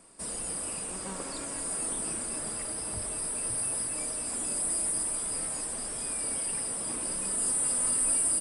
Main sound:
insect buzz